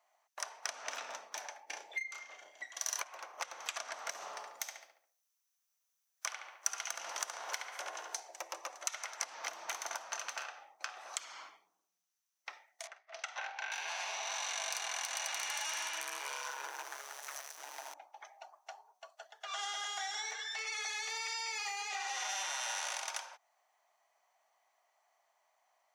Old Spanish House Doors Open and Close
Large wooden doors opened and closed in old Spanish house near Madrid, recorded with Sony M10. Some room reverb.
scary, sony-m10, handle, creak, wooden, squeak, horror, door, open, old, close